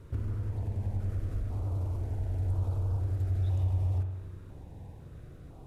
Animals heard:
Red-winged Blackbird